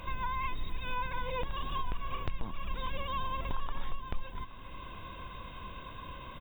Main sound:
mosquito